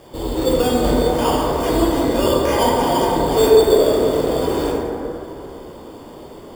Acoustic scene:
subway